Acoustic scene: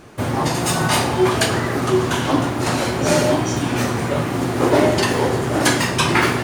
restaurant